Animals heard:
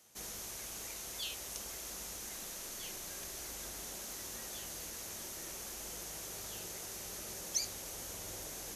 Hawaii Amakihi